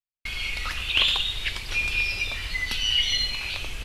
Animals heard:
Iiwi